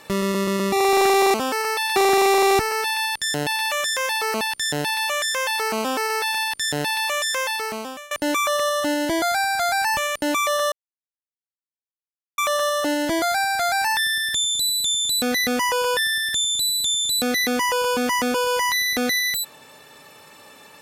More than Half Pattern 2
nanoloop, drumloops, videogame, gameboy, chiptunes, 8bit, glitch, cheap